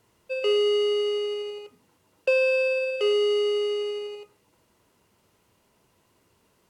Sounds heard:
doorbell, door, domestic sounds and home sounds, alarm